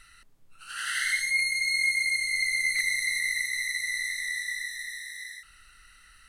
A snippet from one of my squeak toy sounds, paulstretched in Audacity. Sounds like one of those screams heard in horror movies.